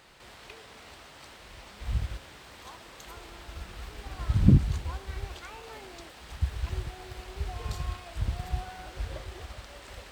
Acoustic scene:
park